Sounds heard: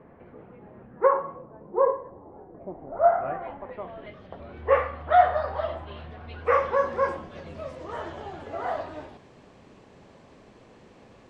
dog, domestic animals and pets, animal